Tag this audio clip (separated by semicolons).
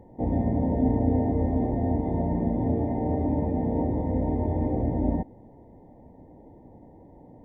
sweet; divine; drone; multisample; pad; soundscape; experimental; evolving; dream